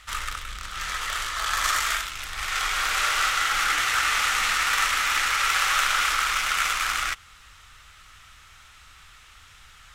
Pau De Chuva 03
A traditional instrument/effect made by different cultures native to Brazil.
Piece of tree branch measuring one meter and approximately 8 centimeters in diameter, carved by termites.
They create small tunnels that are filled with gravel, grain or seeds.
Effect, pau-de-chuva, percussion, rain, rain-stick